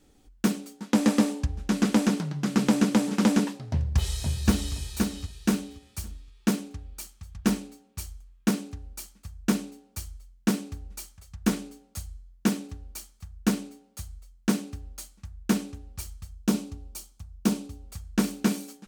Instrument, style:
drum kit, rock